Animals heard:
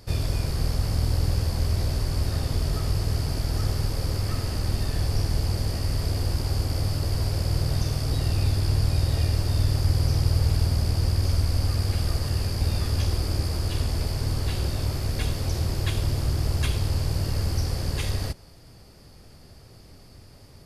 American Crow, Blue Jay, Common Grackle